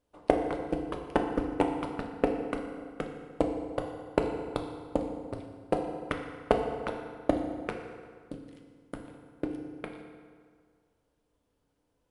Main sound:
footsteps